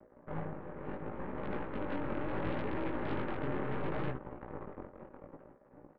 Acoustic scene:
bus